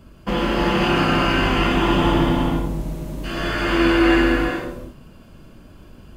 ofiice construction
Rumble in the ofiice. Construction works behind the wall.
Recorded at 2012-11-02.
AB-stereo
clastter, construction, growl, ofiice